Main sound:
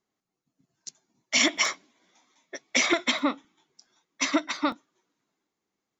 cough